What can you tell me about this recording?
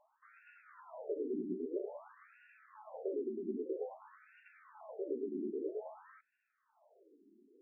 its a sound of my cell phone batery explosion. remix by me with audacity
audacity, batery, loop